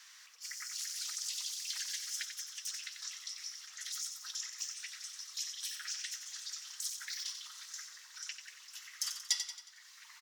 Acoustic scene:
kitchen